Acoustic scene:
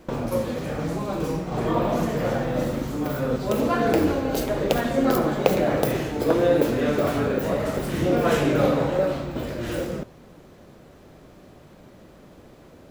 crowded indoor